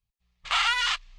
shocked duck
quack, shocked